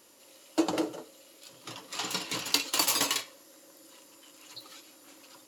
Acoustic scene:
kitchen